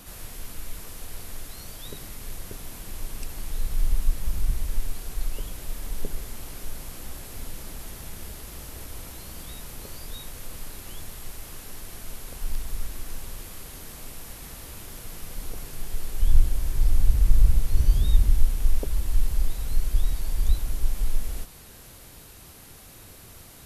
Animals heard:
Hawaii Amakihi